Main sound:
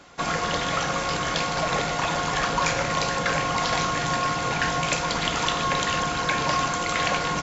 pump